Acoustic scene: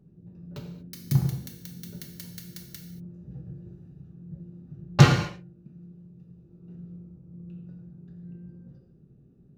kitchen